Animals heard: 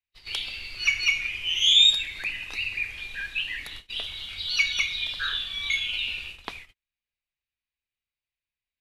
Hawaii Amakihi, Iiwi, Red-billed Leiothrix